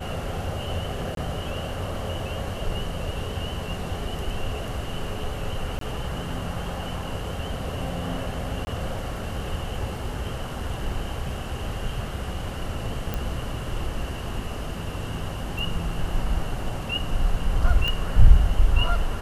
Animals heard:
Canada Goose